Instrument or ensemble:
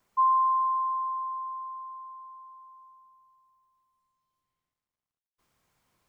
vibraphone